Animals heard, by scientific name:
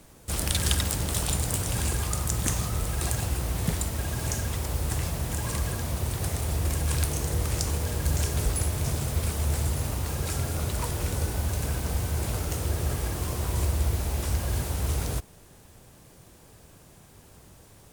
Oecanthus fultoni